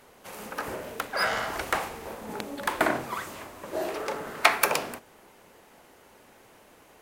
door.echo
knob of a century-old door echoing in the silent, large hall of a convent /picaporte de una puerta muy antigua en un convento, resonando con eco
city, door, echo, field-recording, hall